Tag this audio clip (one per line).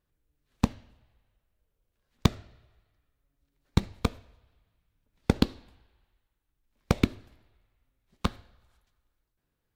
box
mat